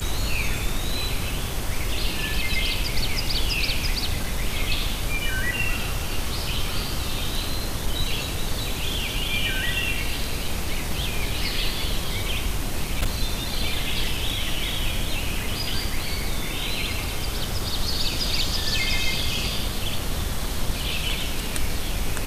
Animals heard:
Blackburnian Warbler, Eastern Wood pewee, Ovenbird, Red-eyed Vireo, Rose-breasted Grosbeak, Veery, Wood Thrush